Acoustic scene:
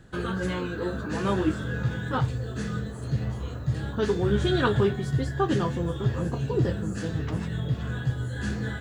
cafe